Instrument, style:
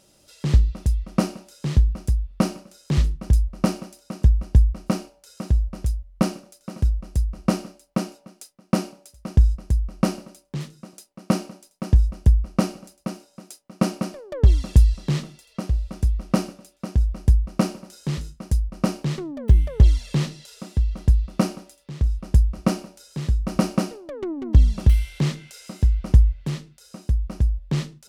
drum kit, rock